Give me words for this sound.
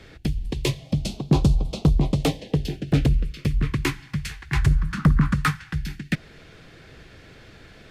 Zajo loop33 rollerbeat
remix of a downtempo beat added by Zajo (see remix link above)
delay, phaser, distorsion and compression
electro, hiphop